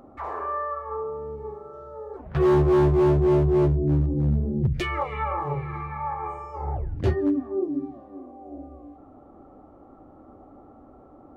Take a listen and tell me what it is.
Heavy on the filter and modulation. With plenty of plink/clink/ping like sound at the end of the notes. Strange, weird and noise.